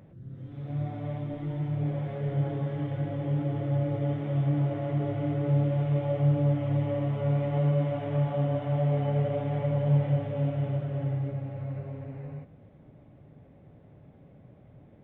horn-like vocal drone with thumps
multiple layers of vocals run through piles of reverb, mumbles, thumps, looped
ambient, atmosphere, creepy, dark, dark-ambient, drone, drone-loop, electronic, horn, horror, loop, noise, reverb, sinister, spooky, vocal